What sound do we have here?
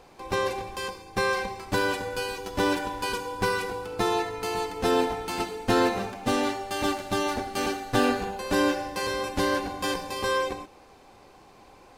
Positive tune
Positive guitar tune.
experimental, music, tune, guitar, atmospheric, acoustic